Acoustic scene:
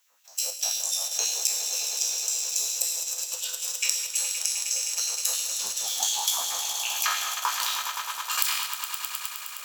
restroom